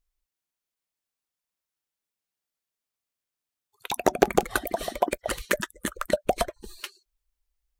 Quick flopping of a tongue outside a mouth. Done to make a scary effect in a nightmare where someone's starting to have white eyes and moves its tongue incontrollably.
Recording by Víctor González.
clapping, rapid, Tongue, flicker